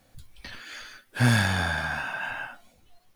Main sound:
sigh